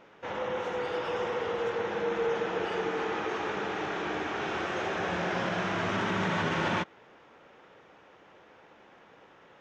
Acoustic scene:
subway station